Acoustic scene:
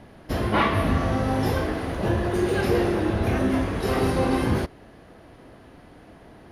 crowded indoor